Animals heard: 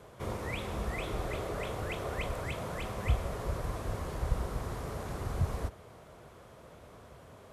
Northern Cardinal